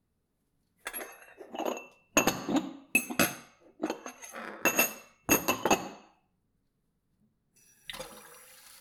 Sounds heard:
cutlery dishes, running water